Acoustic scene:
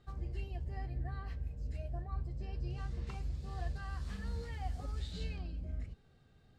car